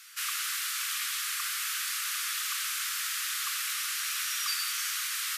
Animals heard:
Black-throated Green Warbler